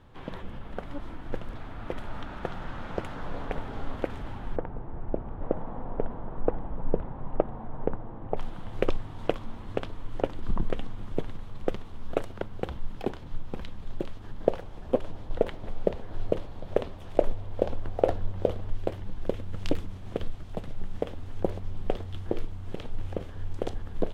heels on city sidewalk
Sounds of a woman in heels walking down some marble steps then down the sidewalk at various speeds. This was recorded in the city of San Francisco on Chestnut street at 6pm.